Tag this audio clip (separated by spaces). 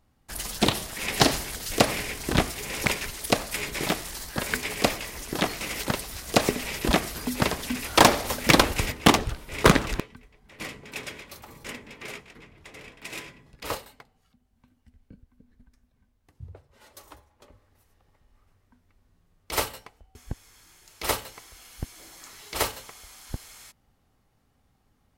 France Pac